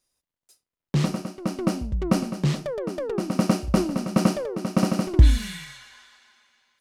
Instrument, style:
drum kit, hiphop